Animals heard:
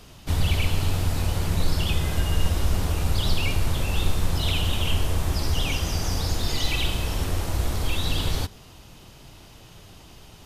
Chestnut-sided Warbler, Ovenbird, Red-eyed Vireo, Wood Thrush